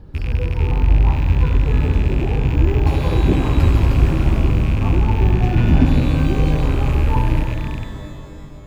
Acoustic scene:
bus